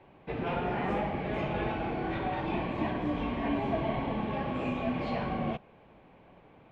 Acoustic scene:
subway station